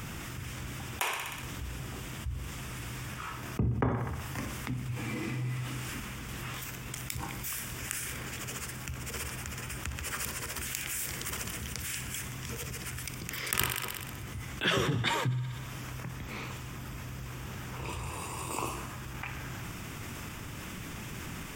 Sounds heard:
cutlery dishes, footsteps, light switch